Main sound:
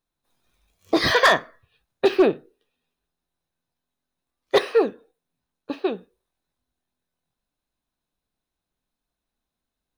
sneeze